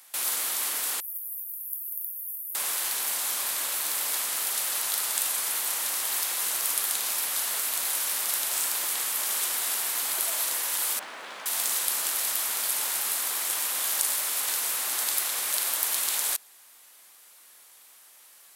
BRUNIER Lucas 2016 2017 pluieloop
I recorded on my balcony the rain in my street. After, on Fl Stduio, i made a loop with automation envelope for keep an constancy.
C’est un groupe nodal continu pouvant être utilisé en loop. Le timbre harmonique est brillant.
Il y’a plusieurs couches de sons. Un bruit en fond continue et devant des bruits scintillants plus impulsifs.
Il n’y a pas vraiment de dynamise dans ce son, son intensité est la même tout le long.
Le son, a été compressé et un équaliseur a été utilisé pour amplifié les hautes fréquences afin de pouvoir mieux ressentir le timbre cassant et croustillant.